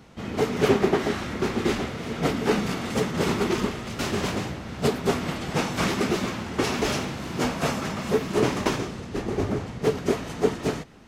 13.10.2010: freight train field recording send to me by one of my Sound City project fans. recording made on Romana Dmowskiego street in Poznan.